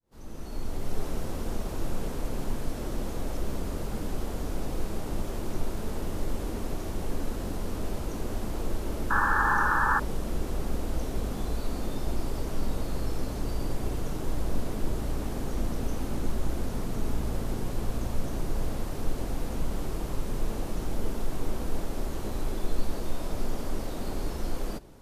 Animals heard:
Winter Wren